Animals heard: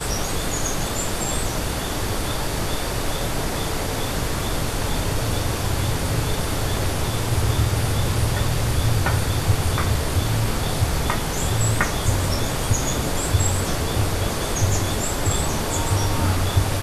Chestnut-capped Brushfinch